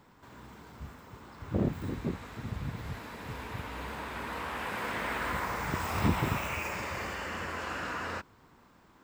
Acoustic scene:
street